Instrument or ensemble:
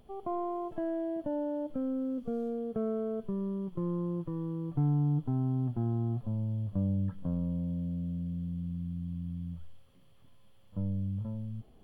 electric guitar